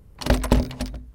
jp lockedknob08
Pulling and twisting on a locked metal doorknob.
handle, locked, shutter, shuttering